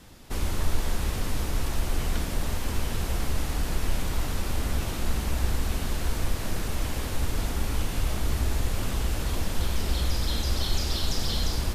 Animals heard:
Ovenbird